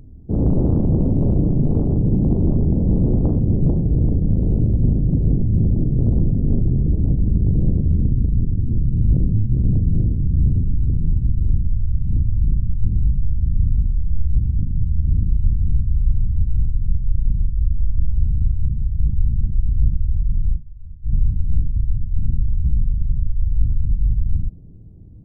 Demo of a range of various sounds from cross-modulating two sine waves.
This is a demonstration of a noise production technique -- this sound is not likely to be particularly useful on its own, though you may find certain sections to be good source material for further processing toward some goal. This is noise produced by cross-modulating two sine wave oscillators, with both frequency and amplitude modulation used, plus a variable delay in the frequency modulation that is varied by a low-pass filtered product of the outputs. This is as opposed to using a white noise (random) source and then modifying its output (especially with filters) -- here, no random noise source is employed. The two oscillators feed the left and right channel, but a certain amount of a composite signal is mixed into both to form a solidifying center -- that center signal is taken from the product of the two and simply filtered with a 9-sample moving average.